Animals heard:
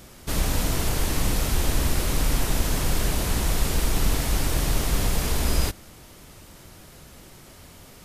Black-throated Green Warbler